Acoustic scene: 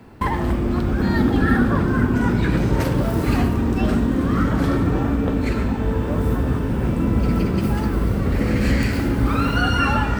park